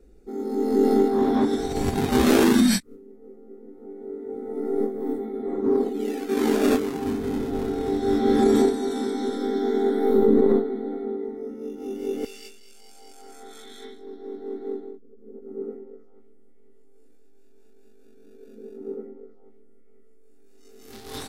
Hells Bells - 06
Bells echoing in the dark recesses of a sticky ear cavern.
granular, discordant, distorted, hells, grain, chimes, dissonant